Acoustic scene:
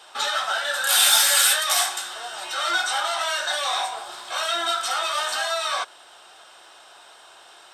crowded indoor